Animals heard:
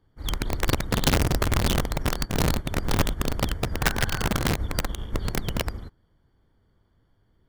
Erckel's Francolin, Eurasian Skylark